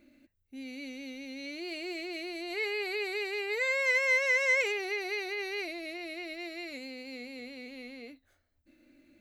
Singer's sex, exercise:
female, arpeggios